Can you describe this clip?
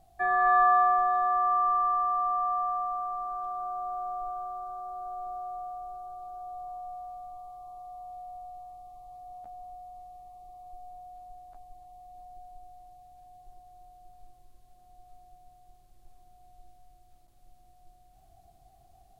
Instrument: Orchestral Chimes/Tubular Bells, Chromatic- C3-F4
Note: D, Octave 2
Volume: Fortissimo (FF)
RR Var: 1
Mic Setup: 6 SM-57's: 4 in Decca Tree (side-stereo pair-side), 2 close